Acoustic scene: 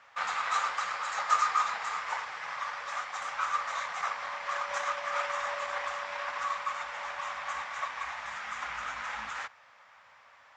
restroom